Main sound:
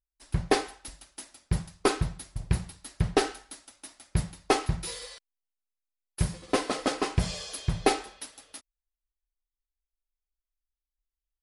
drums